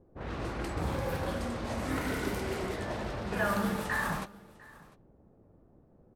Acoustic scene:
elevator